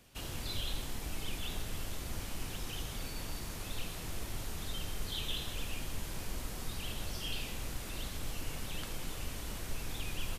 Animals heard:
Black-throated Green Warbler, Red-eyed Vireo